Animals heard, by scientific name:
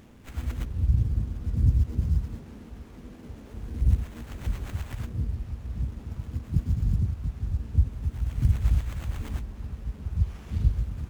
Pseudochorthippus parallelus